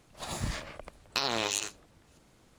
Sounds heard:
fart